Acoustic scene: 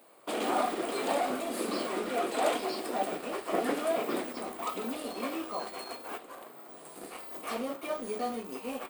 bus